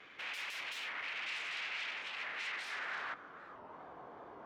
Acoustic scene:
subway